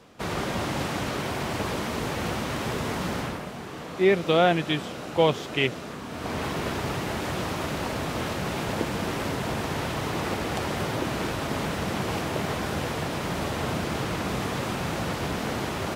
THE RATT02 1
Recorded next to an old water powerplant in Helsinki with a MKH60 to a SoundDevices 744T HD recorder.
field-recording, heavy-stream, waterfall